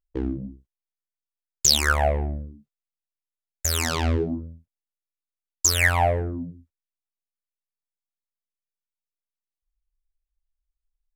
Nothing,but an acid like sound designed randomly using Modular synth,on Caustic 3.
caustic, modular-synth, phaser